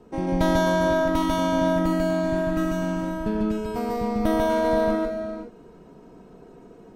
Samples of a (de)tuned guitar project.
chords, guitar, picking